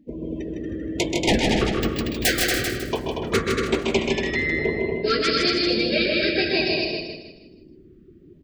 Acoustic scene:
kitchen